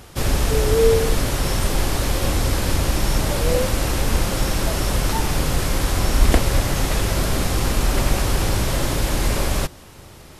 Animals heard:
White-tipped Dove